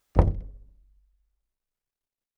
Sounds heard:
knock, wood, door, domestic sounds and home sounds